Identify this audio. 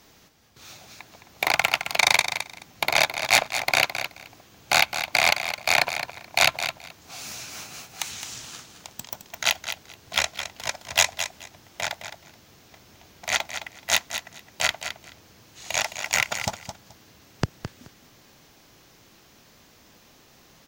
Mouse wheel scrolling